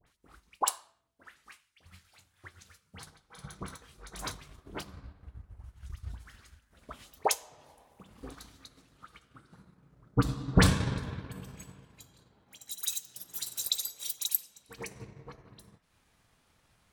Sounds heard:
door open close, footsteps, keychain, light switch